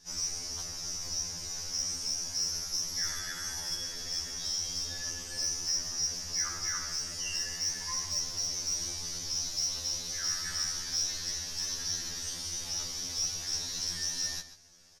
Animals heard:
Amazonian Grosbeak, Bartlett's Tinamou, Black-faced Antthrush, Lemon-throated Barbet, Solitary Black Cacique, unidentified bird